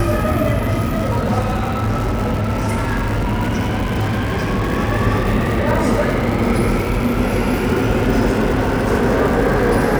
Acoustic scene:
subway station